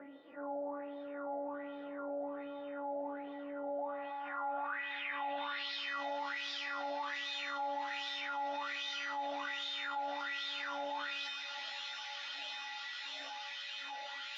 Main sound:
fan